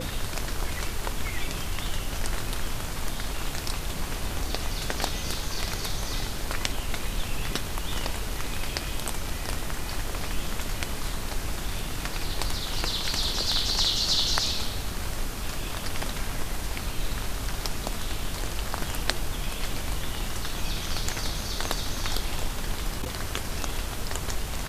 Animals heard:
Ovenbird, Red-breasted Nuthatch, Red-eyed Vireo, Scarlet Tanager